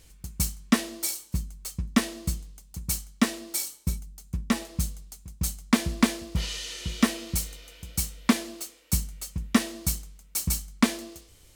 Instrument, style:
drum kit, rock